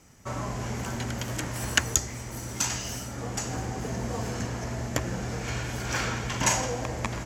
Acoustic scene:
restaurant